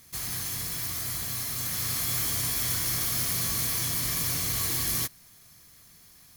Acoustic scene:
restroom